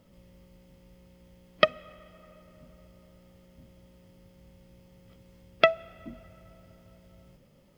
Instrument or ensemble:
electric guitar